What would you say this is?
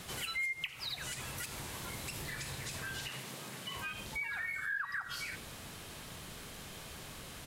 New Zealand native Bellbird (Korimako). Recorded on Kapiti Island, a bird sanctuary on the West Coast of the North Island, NZ. Recording was made at some feeder stations set up for the native Stitchbird (Hihi) but it seems that the Bellbird was the predominant species on the day. This is in a light forest setting with a large number of birds moving around calling.
NZ, H2N, New-Zealand, Birdcall, Kapiti-Island, Field-recording